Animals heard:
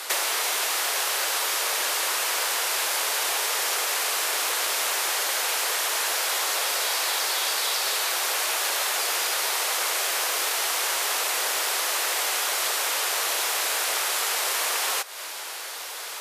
Ovenbird